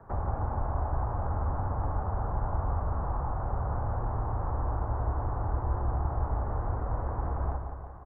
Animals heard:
Black-capped Chickadee